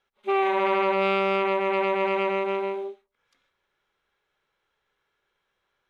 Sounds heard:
wind instrument and woodwind instrument, musical instrument, music